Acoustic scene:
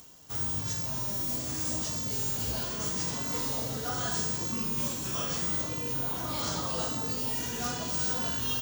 cafe